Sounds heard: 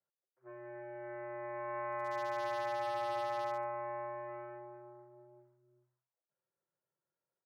wind instrument and woodwind instrument, musical instrument, music